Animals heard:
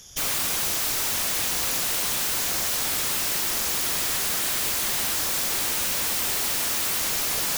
Buff-breasted Wren, Hauxwell's Thrush